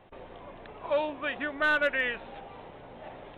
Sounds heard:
yell, shout, human voice